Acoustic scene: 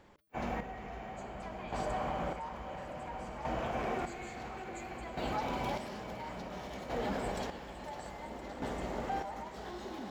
subway station